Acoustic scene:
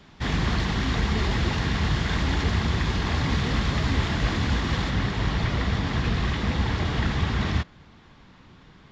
park